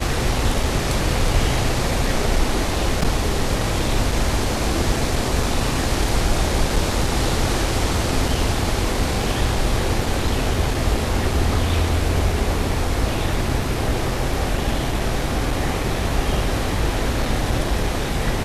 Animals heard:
Red-eyed Vireo